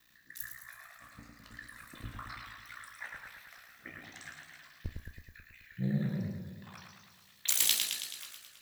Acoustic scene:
restroom